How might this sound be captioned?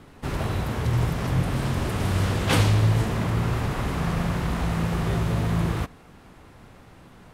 AMB Trafic Ville
Dans une rue de Mexico
In a Street in Mexico City
Ambiance, City, Mexico, Trafic, Ville